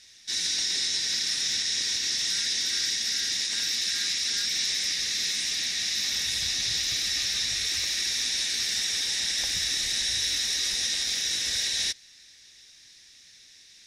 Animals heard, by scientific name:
Psaltoda moerens